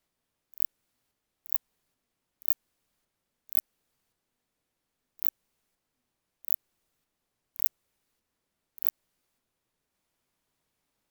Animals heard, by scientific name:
Phaneroptera nana